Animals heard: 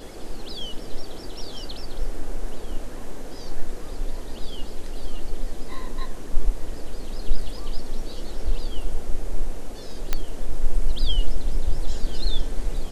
Hawaii Amakihi